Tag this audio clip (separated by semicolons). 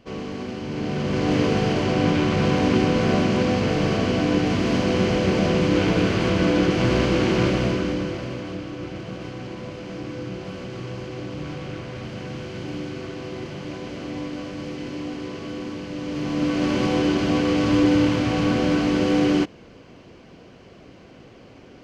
ambient; distortion; dreamy; drone; guitar; pad; shoegaze; texture